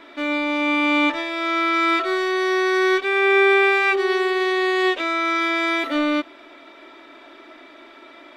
Violin - G major
Part of the Good-sounds dataset of monophonic instrumental sounds.
instrument::violin
note::G
good-sounds-id::6273
mode::major
Gmajor, good-sounds, neumann-U87, scale, violin